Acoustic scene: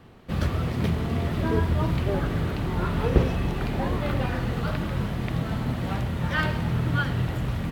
residential area